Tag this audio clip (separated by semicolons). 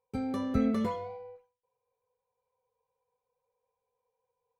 mobile; notification; digital; cell; alert